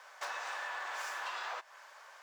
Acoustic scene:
bus